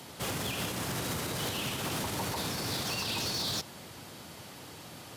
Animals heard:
Ovenbird, Red-eyed Vireo, Yellow-bellied Sapsucker